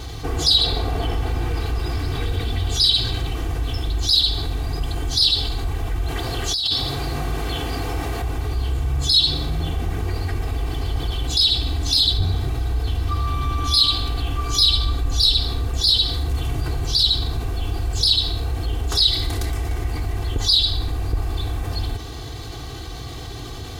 some wind may blow :)